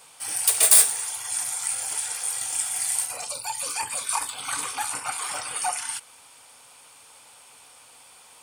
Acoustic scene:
kitchen